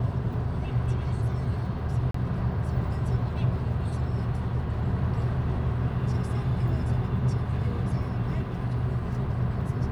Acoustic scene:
car